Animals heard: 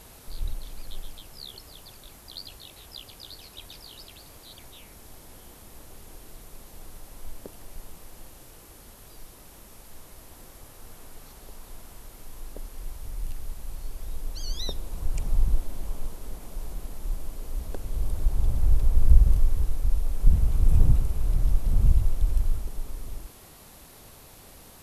Eurasian Skylark, Hawaii Amakihi